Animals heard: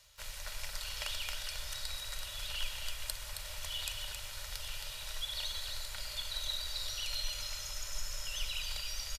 Eastern Wood pewee, Red-eyed Vireo, Winter Wren